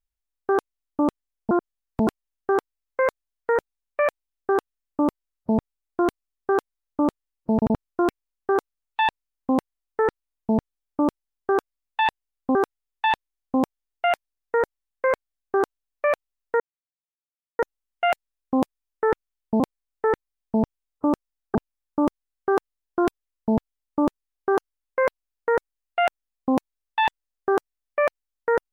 SB Pitches v1
Sound sketch using Markov process to generate a minimal sound scape using 10 sine wave tones at frequencies from the c-minor scale. Slowly and glitchy sounding.
algorithmic, arpeggio, sine, slow, random, csound, click, markov